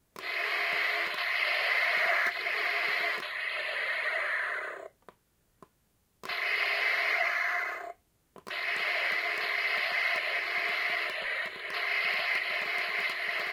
LIGHT SABRES 1
I was up in the loft and found tow old 'light sabres' that had been there for years. To my surprise they still worked, so heere thy are, as recorded. There are a few clicks on here that are the sound of the buttons being pushed.